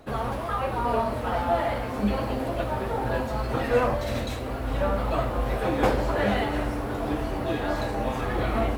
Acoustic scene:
cafe